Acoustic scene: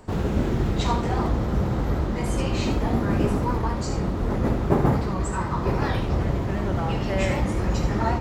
subway